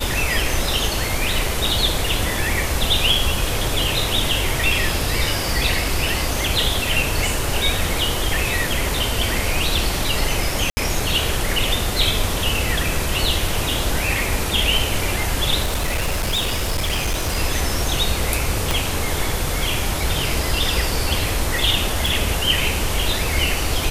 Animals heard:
Black-headed Grosbeak, Hermit Warbler, Orange-crowned Warbler